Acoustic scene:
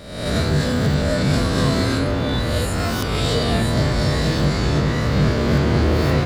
street